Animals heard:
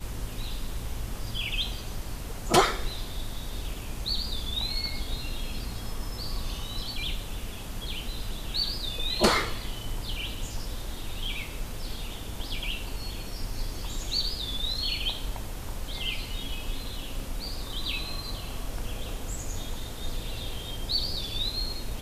Black-capped Chickadee, Eastern Wood pewee, Hermit Thrush, Red-eyed Vireo